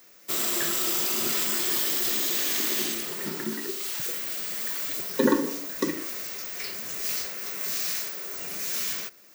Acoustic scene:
restroom